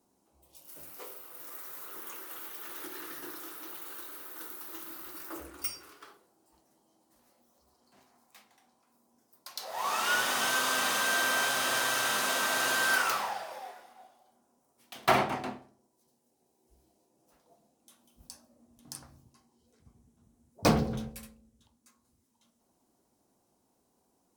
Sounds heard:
door open close, footsteps, running water